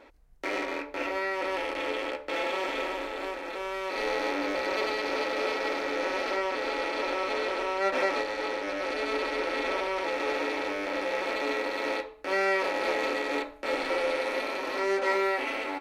Violin scratch
Recording of a Violin
Violin, Acoustic, Instruments